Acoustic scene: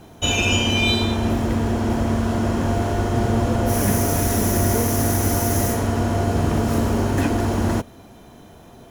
subway station